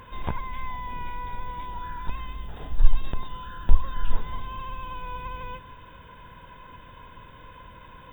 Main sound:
mosquito